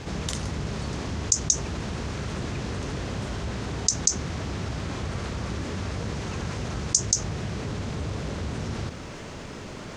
meadow with foreground robin
calm meadow, south of France, end of the summer, 6 min.
insects, many flies, some grasshooper, different birs including pheasant (2.03).
A robin is arriving during the recording (3.10) and stays very next to us, on the right hand side, sometimes flitting.
2009
recorded with schoeps AB ORTF
recorded on soundddevice 744T
bird, grasshopper, robin, rural, meadow, insects, France, birds, nature, field-recording